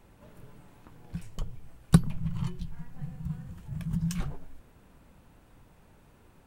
Snippet 1 of the USB mic stand banging around during setup on stealth recording recorded straight to laptop.